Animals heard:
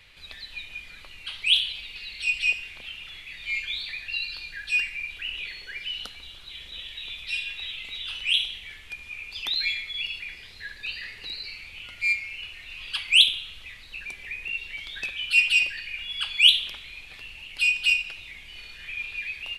Hawaii Amakihi, Iiwi, Red-billed Leiothrix